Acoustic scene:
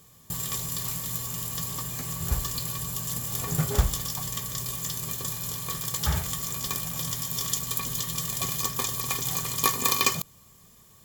kitchen